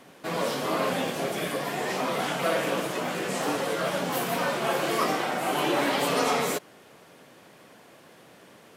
Recorded in a restaurant called The Counter. I recorded this with my iPhone using Voice Memos.